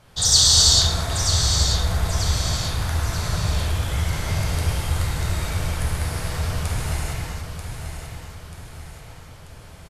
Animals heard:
Gray Catbird, Ovenbird